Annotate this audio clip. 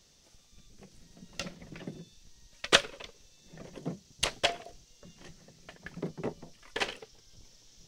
Moving fire wood from a wheelbarrow to a woodpile. Small pieces, mostly scrap firewood - not logs. Cicadas can be heard in the background.